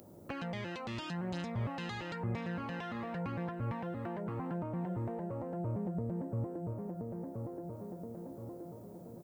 Semi-generative analog synth sequence (with delay) in random keys.
One of a set (a - h)
Matriarch self-patched & sequenced by Noodlebox
minimal post-processing in Live
132bpm, arp, electronic, loop, melody, modular, psychedelic, sequence, stereo, synth, synthesizer, techno, trance